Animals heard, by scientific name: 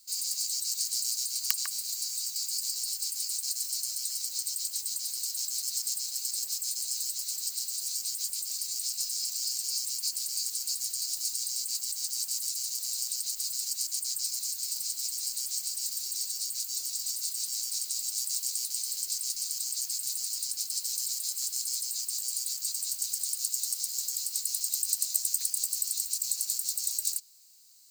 Euthystira brachyptera